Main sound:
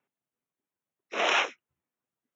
sniff